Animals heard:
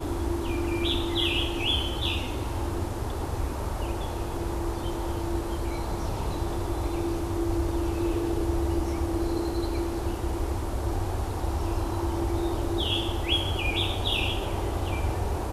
Baltimore Oriole, Scarlet Tanager